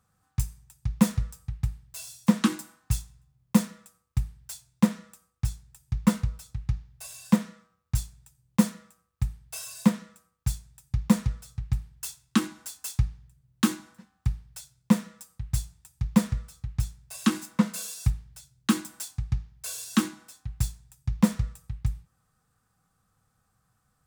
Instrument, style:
drum kit, funk